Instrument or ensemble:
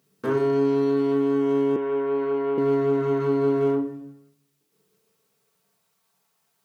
contrabass